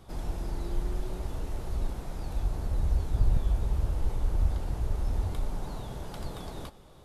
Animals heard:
Red-winged Blackbird